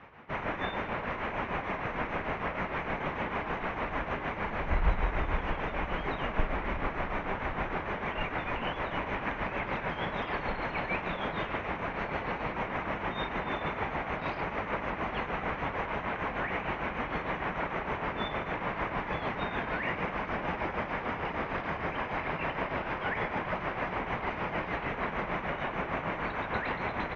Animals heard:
African Bare-eyed Thrush